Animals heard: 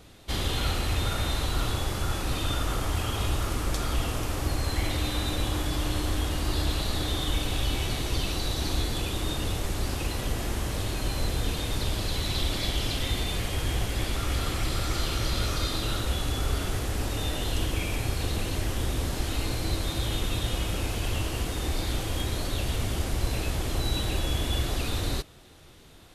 Black-capped Chickadee, Ovenbird, Red-eyed Vireo, Veery